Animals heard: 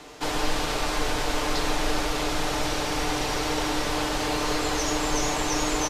Black-and-white Warbler, Dark-eyed Junco